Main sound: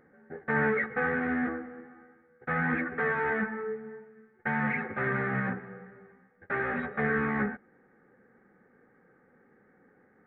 guitar